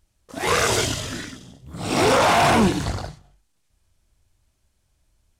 A monster voice sound to be used in horror games. Useful for all kind of medium sized monsters and other evil creatures.
epic, fantasy, fear, frightening, frightful, game, gamedev, gamedeveloping, games, gaming, horror, indiedev, indiegamedev, monster, rpg, scary, sfx, terrifying, video-game, videogames, voice